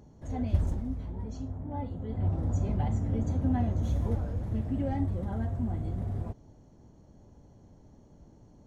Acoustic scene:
bus